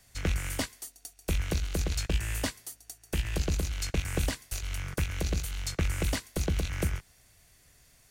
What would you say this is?
now beat synth 3
These sounds are from a new pack ive started of tracks i've worked on in 2015.
From dubstep to electro swing, full sounds or just synths and beats alone.
Have fun,
Minimal, Dance, beat, Dj-Xin, Bass, Xin, Sample, House, Electro-funk, Drums